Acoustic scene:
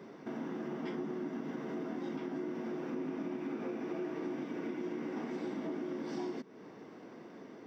subway